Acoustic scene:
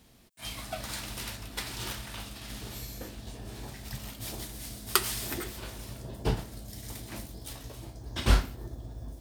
kitchen